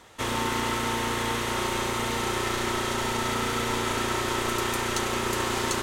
08 ambient motocycle
Sound of motorcycle
CZ, Czech